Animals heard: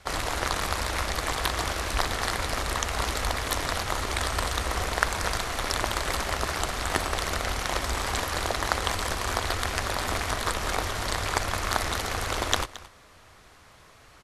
unidentified bird